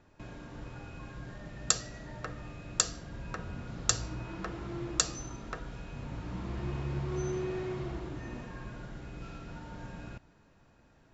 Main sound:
valve